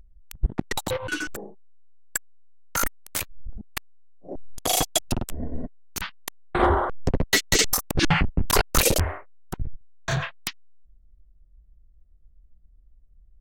John, don't move the audiokitchenware... it is driving me crazy!
My machine seems to shove around things in the kitchendrawer